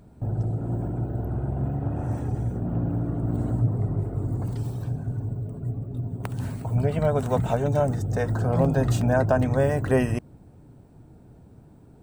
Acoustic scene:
car